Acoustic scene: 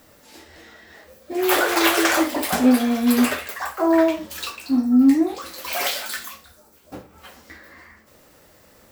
restroom